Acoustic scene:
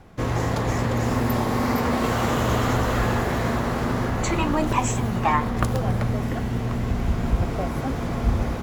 subway station